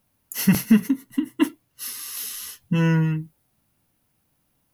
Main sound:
laughter